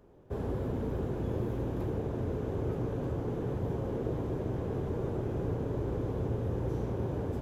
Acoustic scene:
subway